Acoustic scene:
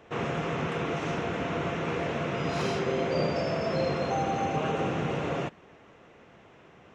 subway